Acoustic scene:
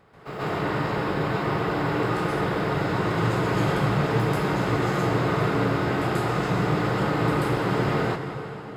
elevator